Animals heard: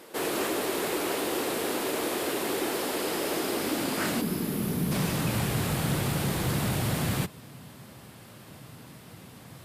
Black-throated Blue Warbler, Pine Warbler